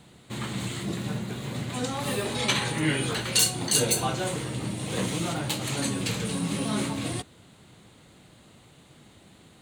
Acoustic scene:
crowded indoor